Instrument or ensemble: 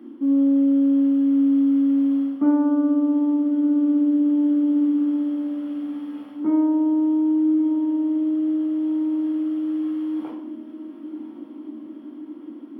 electric guitar